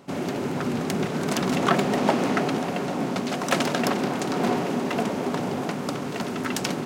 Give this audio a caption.
Noise of heavy rain + wind gusts on window glass. Primo EM172 capsules into microphone Amplifier FEL BMA2, PCM-M10 recorder. Near La Macera (Valencia de Alcantara, Caceres, Spain)